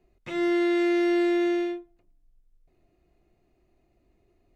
Part of the Good-sounds dataset of monophonic instrumental sounds.
instrument::cello
note::F
octave::4
midi note::53
good-sounds-id::4327
F4, cello, good-sounds, multisample, neumann-U87, single-note